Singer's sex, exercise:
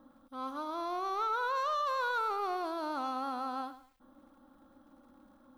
female, scales